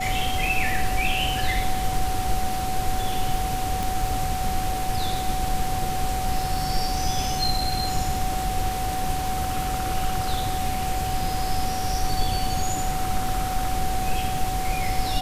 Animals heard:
Black-throated Green Warbler, Blue-headed Vireo, Downy Woodpecker, Rose-breasted Grosbeak